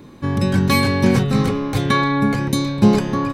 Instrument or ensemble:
acoustic guitar